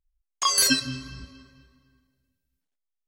HUD-CLOSE01
beep, bleep, blip, click, event, game, hud, sfx, startup